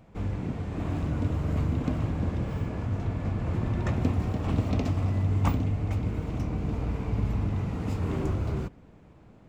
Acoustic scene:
bus